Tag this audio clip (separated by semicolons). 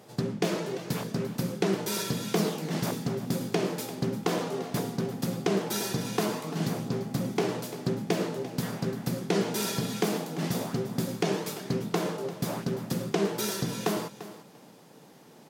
125; awesome; beat; bpm; drum; drums; edited; hard; loop; processed; song